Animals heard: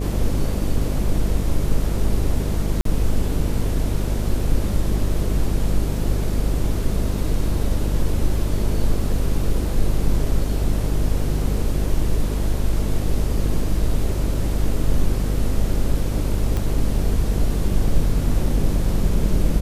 Black-throated Green Warbler